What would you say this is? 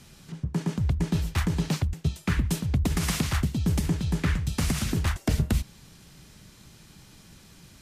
hip hop 6
sample sound loop
beat, dance, disko, Dj, hip, hop, lied, loop, rap, RB, sample, song, sound